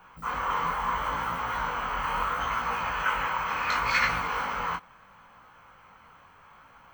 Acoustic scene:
park